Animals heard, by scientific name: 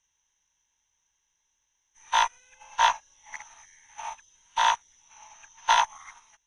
Physalaemus albonotatus, Pithecopus azureus, Scinax fuscovarius